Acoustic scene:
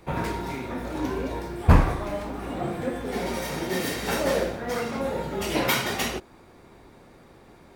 cafe